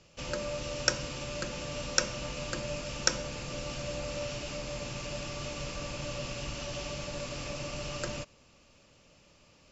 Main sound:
valve